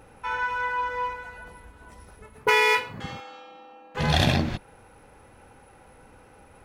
sanic boy
steps, foot, horn, bike, sreech